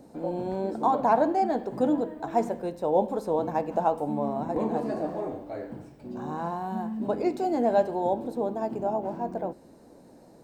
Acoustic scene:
cafe